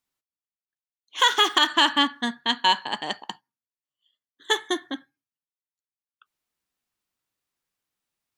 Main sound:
laughter